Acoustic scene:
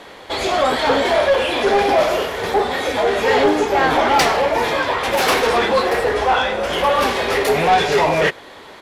crowded indoor